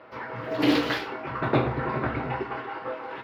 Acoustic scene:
restroom